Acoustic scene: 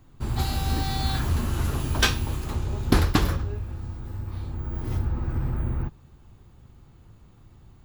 bus